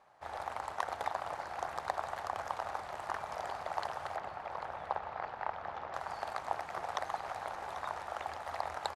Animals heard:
Gray Catbird